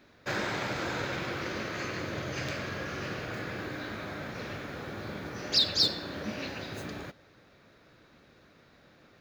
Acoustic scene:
residential area